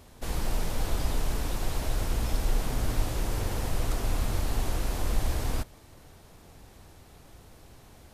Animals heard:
Black-throated Green Warbler